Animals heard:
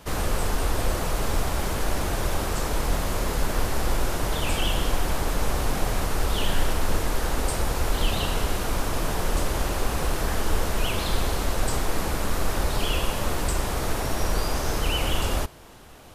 Black-throated Green Warbler, Red-eyed Vireo